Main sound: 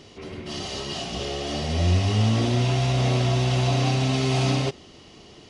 power saw